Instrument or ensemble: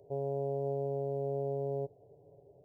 trombone